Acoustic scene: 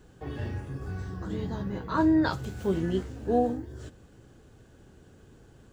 cafe